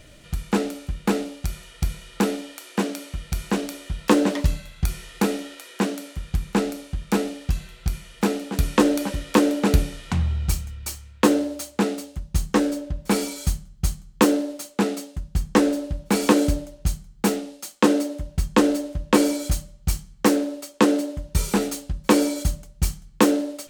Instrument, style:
drum kit, funk